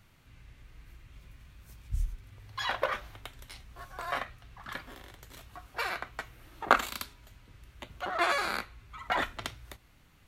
Squeaky Chair
A chair creaking with weight applied to it
wooden, chair, sitting, squeaky, creak, wood, squeak, creaky, sit, seat